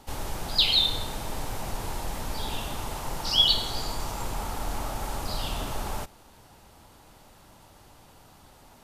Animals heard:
Blackburnian Warbler, Blue-headed Vireo, Red-eyed Vireo